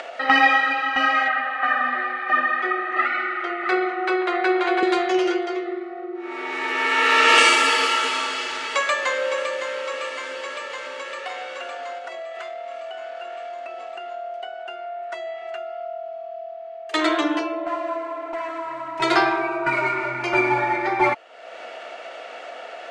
Scary sounds
Something I did for a show called Victors Crypt. It's basically some strings and sounds in very random order creating a spooky vibe. No melodies or such, just a freaky atmosphere. It might be great for something strange and eerie. Maybe something Sci-Fi or anything a bit strange. Hope you like it and make a use out of it.